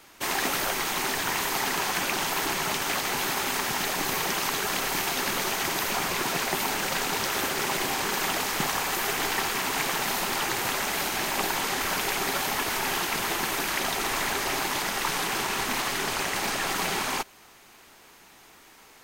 mountain stream
brook, field-recording, flow, flowing, mountain, river, stream, water